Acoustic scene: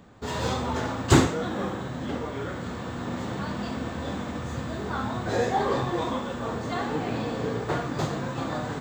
cafe